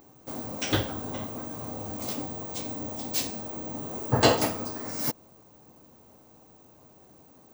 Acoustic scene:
kitchen